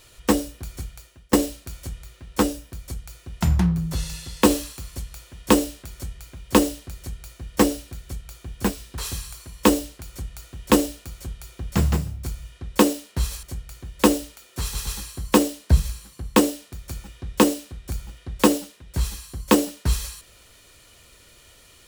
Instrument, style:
drum kit, rock